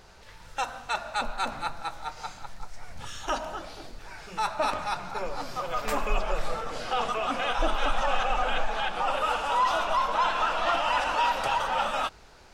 BarbiereDeSevilia public HAHAHA
Peole in concert hall, laughing
Crowd, haha, Laugh